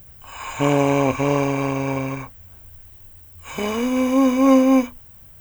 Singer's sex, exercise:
male, long tones